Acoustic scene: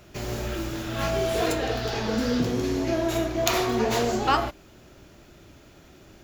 cafe